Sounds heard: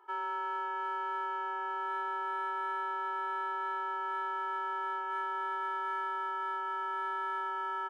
wind instrument and woodwind instrument, musical instrument, music